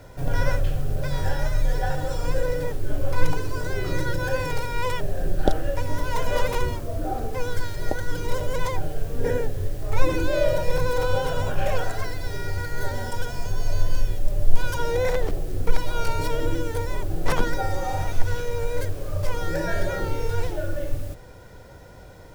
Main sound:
mosquito